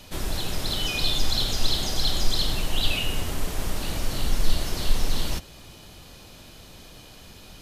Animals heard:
Ovenbird, Red-eyed Vireo, Wood Thrush